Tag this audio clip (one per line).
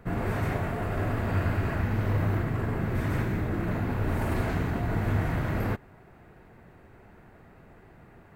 Movement
Mechanical
Stereo
Fan
Elevator